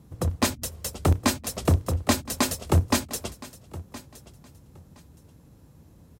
Hardbass
Hardstyle
Loops
140 BPM
Hardbass, Hardstyle, Loops